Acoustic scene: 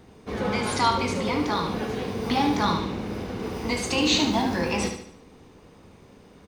subway